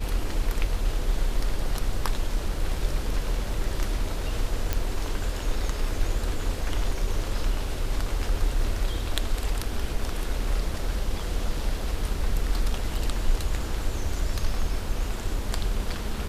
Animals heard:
American Redstart, Black-and-white Warbler